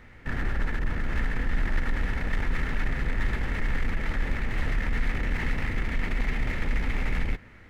Noisemetro (Long)
The sample are mixed and processed. The fade-in/stopping done by filters & the noises, the full sample done by glitching, granulize & adding more sounds: Doorclosing, drive starting, -stopping & dooropening/drive ending.
avenue, glitchy, harsh-noise, long, longer, metro, metroline, noise, noisemetro, subway, syntheish, under-avenue, underground